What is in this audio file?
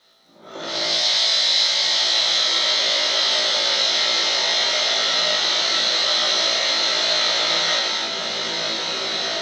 Steam iron producing steam sound